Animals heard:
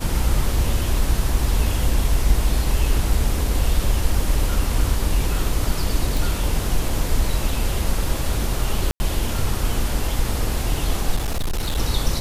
American Crow, American Goldfinch, Ovenbird, Red-eyed Vireo